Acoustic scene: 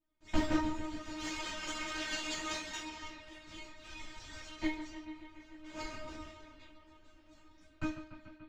kitchen